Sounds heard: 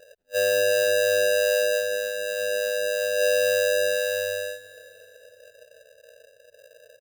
wind instrument and woodwind instrument, musical instrument, music